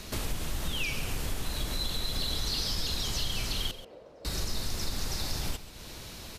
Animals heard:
Black-throated Blue Warbler, Chestnut-sided Warbler, Ovenbird, Red-eyed Vireo, Veery